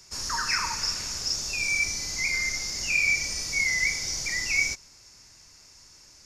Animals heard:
Black-faced Antthrush, Hauxwell's Thrush, Thrush-like Wren